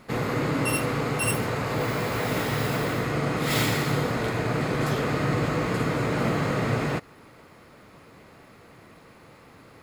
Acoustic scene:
elevator